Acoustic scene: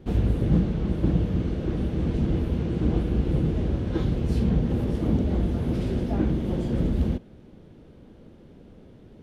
subway